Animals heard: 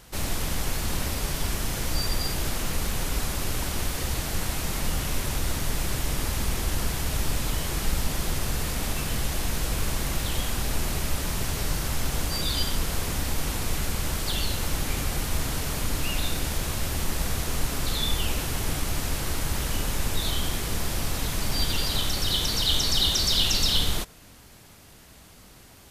Black-throated Green Warbler, Blue-headed Vireo, Ovenbird